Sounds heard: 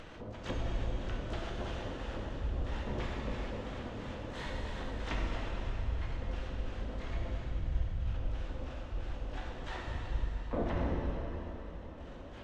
wardrobe drawer open close, window open close